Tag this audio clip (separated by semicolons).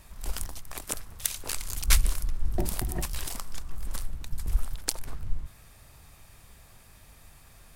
footsteps; walking; field-recording